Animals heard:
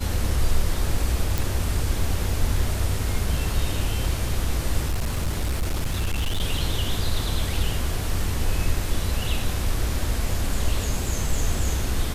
Black-and-white Warbler, Hermit Thrush, Purple Finch, Red-eyed Vireo